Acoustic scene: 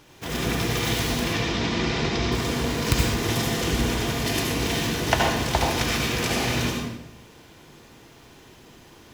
kitchen